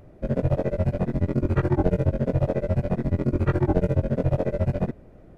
grain002atonal
Granular electronic industrial beat/sound.
ambient, atonal, dark, electronic, granular, industiral, loop